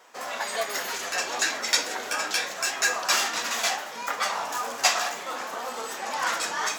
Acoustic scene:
restaurant